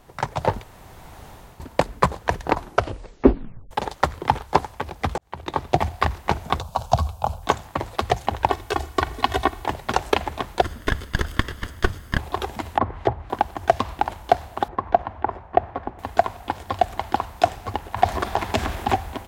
Hevoset ohi, kaviot / Two horses passing by walking on asphalt, hooves clattering
Kaksi hevosta käyden ohi asfaltilla, kavioiden kopsetta.
Paikka/Place: Suomi / Finland / Kitee, Sarvisaari
Aika/Date: 12.07.1982
Clatter, Steps, Tehosteet